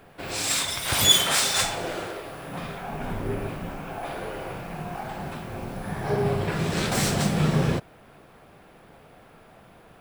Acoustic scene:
elevator